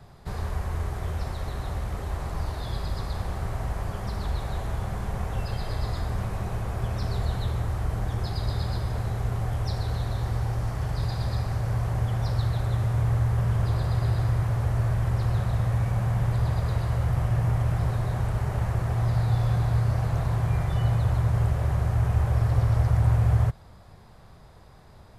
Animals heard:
American Goldfinch, Red-winged Blackbird